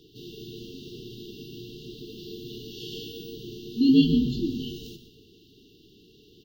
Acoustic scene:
elevator